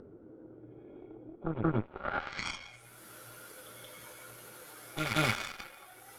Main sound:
sigh